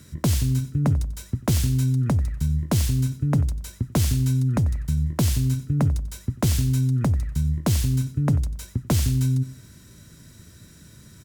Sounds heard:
bass guitar, guitar, plucked string instrument, musical instrument, music